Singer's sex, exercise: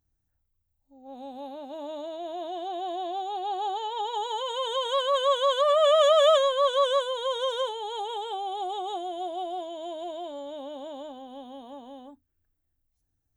female, scales